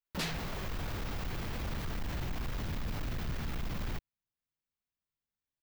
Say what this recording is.
Dolus Ludifico snare
drum, snare, sample, DolusLudifico